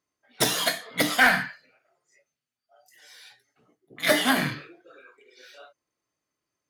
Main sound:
cough